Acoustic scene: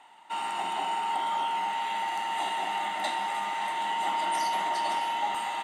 subway